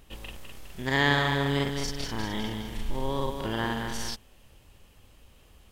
Time goes slow when you're feeling bored..
For a game called Seven Nights at Freddy's.